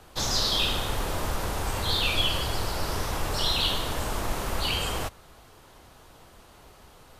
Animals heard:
Black-throated Blue Warbler, Ovenbird, Red-eyed Vireo